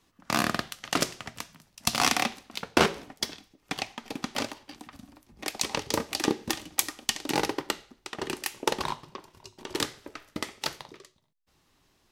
Here I'm cutting up a soda bottle with a serrated knife
bottle, knife, soda